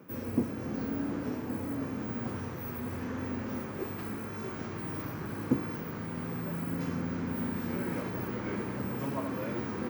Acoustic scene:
bus